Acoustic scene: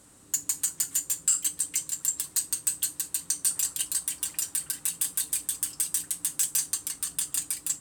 kitchen